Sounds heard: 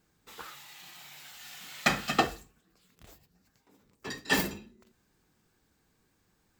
cutlery dishes, running water